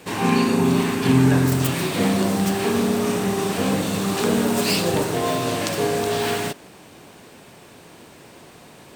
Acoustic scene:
cafe